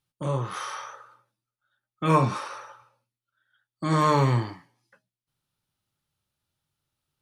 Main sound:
sigh